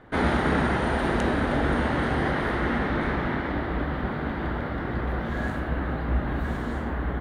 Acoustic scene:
street